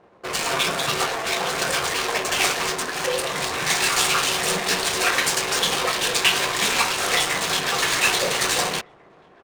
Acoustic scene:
restroom